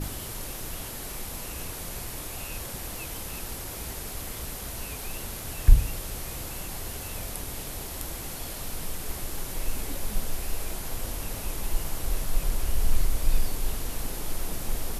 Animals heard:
Hawaii Amakihi, Red-billed Leiothrix